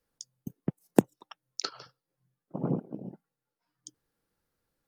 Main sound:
sigh